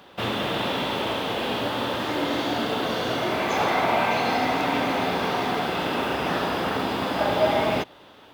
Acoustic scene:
subway station